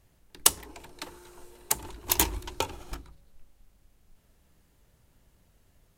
VHS Cassette Eject
Ejecting a VHS cassette from a Philips VR6585 VCR. Recorded with a Zoom H5 and a XYH-5 stereo mic.
machine, vcr, player, recorder, vhs, mechanical, cassette, tape